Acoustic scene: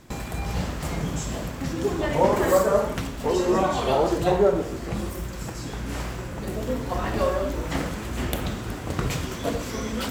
restaurant